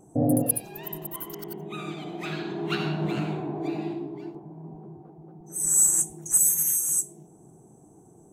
Mystical Creep
creep, landing, mystical, paranoia